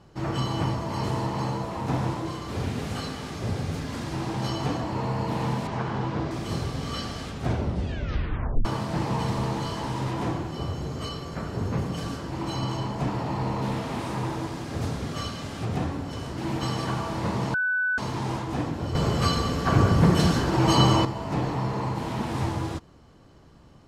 Mono industrial ambience.
I captured it during a shoot in a factory district.
Sennheiser MKH 416, an inline HPF was engaged hence the lack of low end.